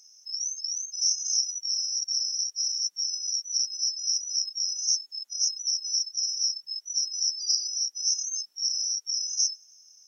you can see it looking at the spectrogram. In Audacity, for example, select the spectrum view instead of the more commonly used waveform view. To get a decent resolution the spectrogram should have a relatively narrow FFT band (1024 or above), results are best in grayscale. The original stereo audio file was produced with GNU/GPL Enscribe 0.0.4 by Jason Downer, then converted to a single channel with Audacity
enscribe, steganography, watermark